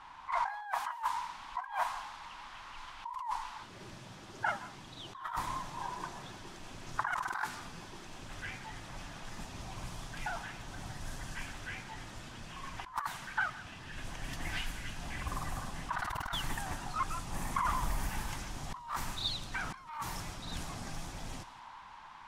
A flock of Gray Cranes (Common Crane) on the fly.
Russia, Taldom, September 2014.
DPA 4060, Telinga Parabolic Reflector, Sony PCM D100 + Sound Devices Mix-PreD
Gently denoising and compression applied.
Autumn, Birds, Crane, Field, Russia